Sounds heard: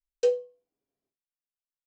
cowbell, bell